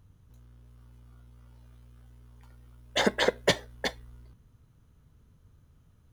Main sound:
cough